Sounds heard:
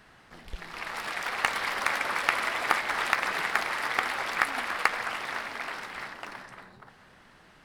applause, crowd, human group actions